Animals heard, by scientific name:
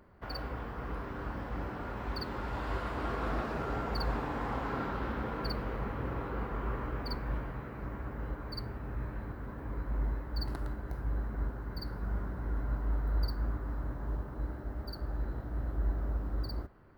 Acheta domesticus